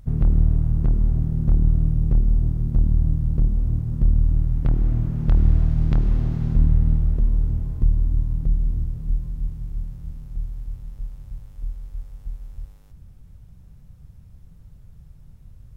wavestate background fear adventure thriller drama phantom nightmare haunted fearful thrill suspense terror spooky terrifying sinister dramatic scary macabre ghost anxious hell creepy spectre bogey weird atmos delusion grisly Gothic phantasm frightful shady nexpectedly imminent depressive fearing wierd background-sound threatening cellar impending general imaginair symphonic frightened film frightening tonal texture whitenoise